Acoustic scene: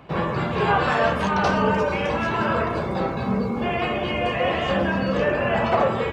cafe